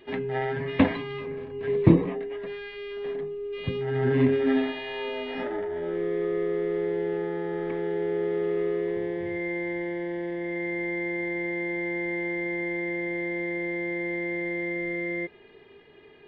Recording of prepared guitar solo, pretty lo-fi.